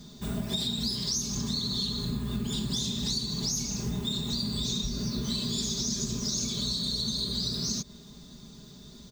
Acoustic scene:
park